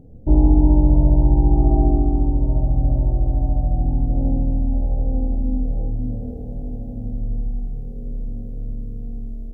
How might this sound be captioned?
ambient metallic drone/soundscape with descent